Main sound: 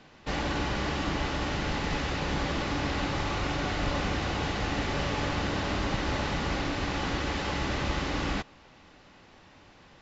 fan